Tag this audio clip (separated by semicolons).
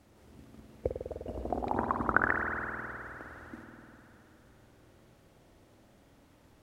bubble; groan; liquid; stomach; guts; digestion; human; gurgle; intestines; body